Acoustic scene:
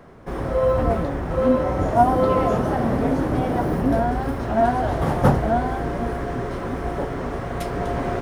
subway